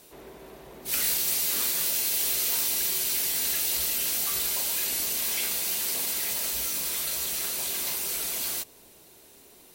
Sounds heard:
microwave, running water